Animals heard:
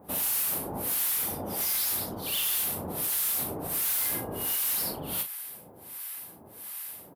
Blackburnian Warbler, Chestnut-sided Warbler, Eastern Wood pewee, Red-eyed Vireo, Wood Thrush